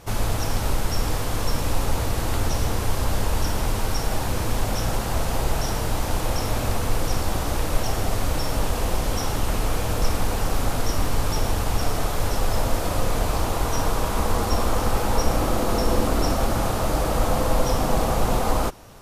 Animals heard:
Red Squirrel